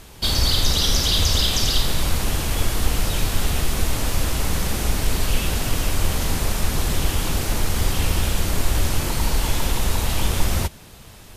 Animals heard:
Black-throated Green Warbler, Ovenbird, Red-eyed Vireo, Yellow-bellied Sapsucker